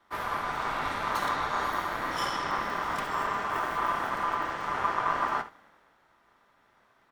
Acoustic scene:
subway station